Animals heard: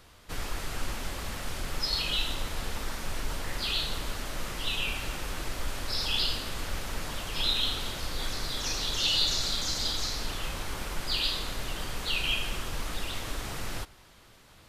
Ovenbird, Red-eyed Vireo